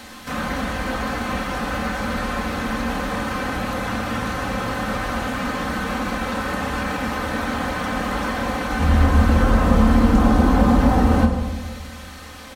Heavy rain and thunderstorm
Recorder on 28 Dec. 2020 at night.